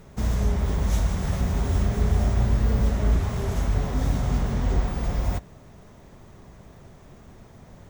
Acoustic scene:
bus